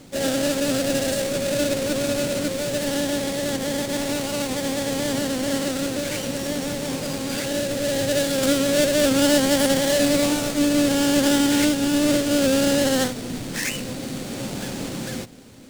Bees on the grass on early morning.
belo-horizonte, forest, field-recording, countryside, morning, bird, brazil, bees, brasil, tangara